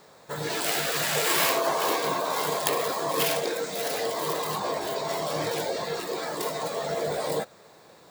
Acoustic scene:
elevator